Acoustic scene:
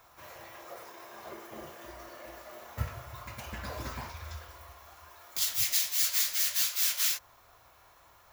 restroom